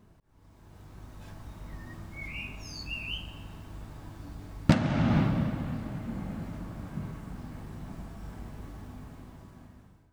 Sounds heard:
bird, fireworks, explosion, wild animals, animal